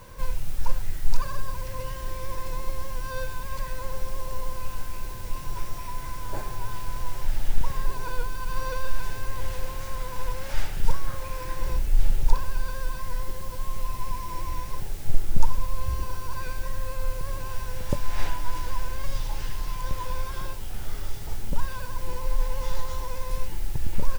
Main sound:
mosquito